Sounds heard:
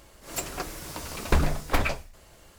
bus, motor vehicle (road), vehicle